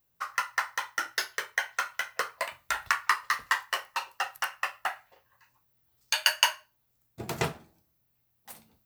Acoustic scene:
kitchen